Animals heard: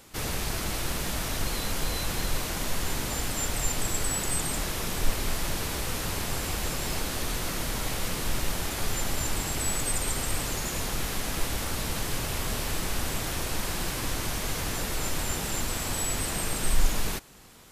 Golden-crowned Kinglet, Mountain Chickadee